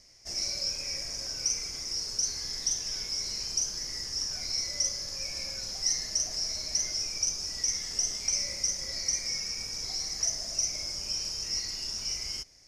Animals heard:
Black-faced Antthrush, Dusky-capped Greenlet, Dusky-throated Antshrike, Hauxwell's Thrush, Long-billed Woodcreeper, Plumbeous Pigeon